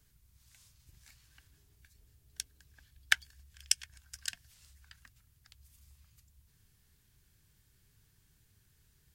Loading a revolver and spinning it shut. Several times.
foley, gun, loading, revolver, spin